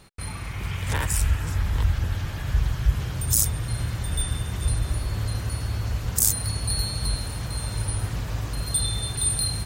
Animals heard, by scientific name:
Chorthippus brunneus